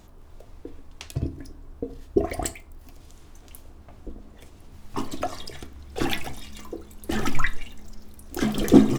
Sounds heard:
gurgling, water